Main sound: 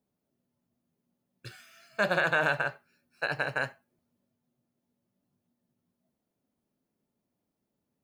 laughter